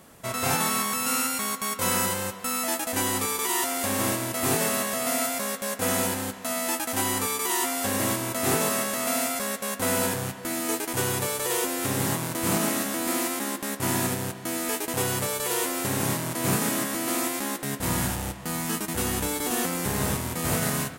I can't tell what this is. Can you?
A short buzzing melody reminiscent of oldschool videogames that starts out low and grating then gets higher and thinner.
synth-loop, atari, 8-bit, videogames, melody, lo-fi, synth-melody, noisy, noisy-melody, gamesounds, noise, videogame, loop